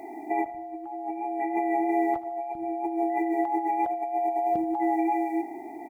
Bells Mystery Eerie
Mysterious bells sound eerie and all.
mystery, eerie, bell, horror, gothic, chime, haunted, bells, ring